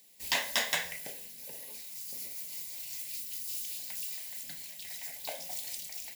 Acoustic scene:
restroom